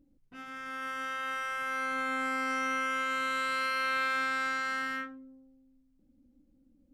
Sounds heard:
bowed string instrument, musical instrument, music